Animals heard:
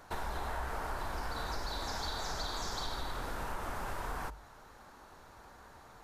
Ovenbird